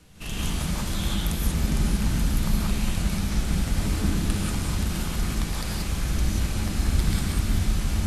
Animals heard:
Scarlet Tanager